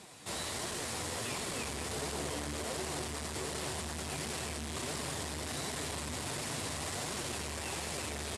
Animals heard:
Tufted Titmouse